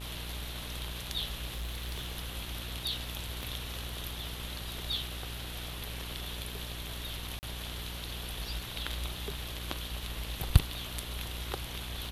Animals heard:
Hawaii Amakihi